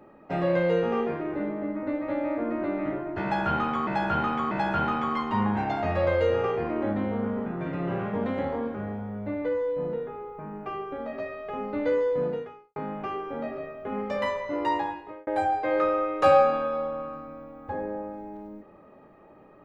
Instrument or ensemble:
solo piano